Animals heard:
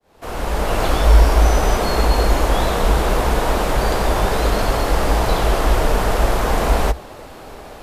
Black-throated Green Warbler, Blue-headed Vireo, Eastern Wood pewee